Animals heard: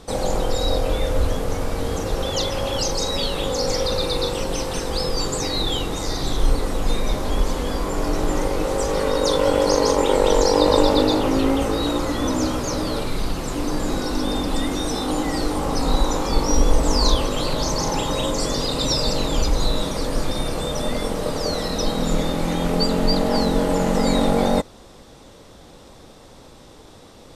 Golden-faced Tyrannulet, House Wren, Rufous-collared Sparrow